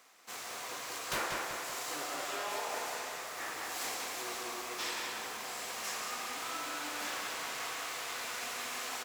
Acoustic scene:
restaurant